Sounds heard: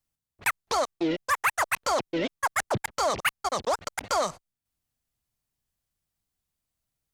scratching (performance technique), musical instrument, music